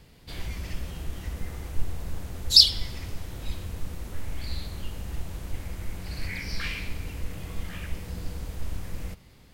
Morning Birdsong, Spain
Plenty of birds singing in an urban environment before anyone else wakes up. There is a very faint background hum from the pool pumps.
A few miles from Murcia City, Murcia, Spain.
Recorded on a Zoom H1 with internal mics.